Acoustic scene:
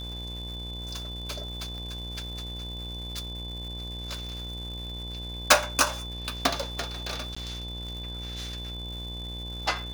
kitchen